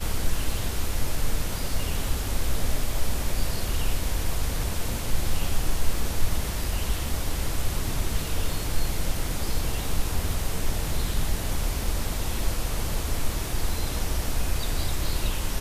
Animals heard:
Red-eyed Vireo, Unknown